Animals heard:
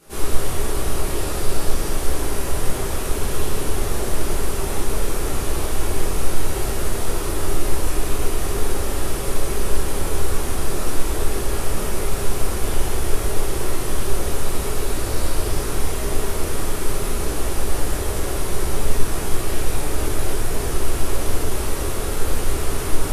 Black-throated Blue Warbler